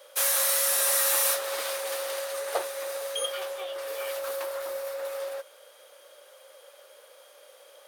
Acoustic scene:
bus